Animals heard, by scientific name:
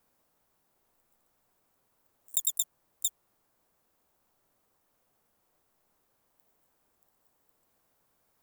Eugryllodes escalerae